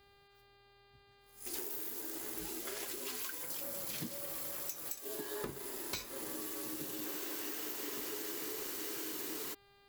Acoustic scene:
kitchen